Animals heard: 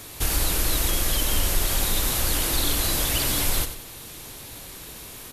Eurasian Skylark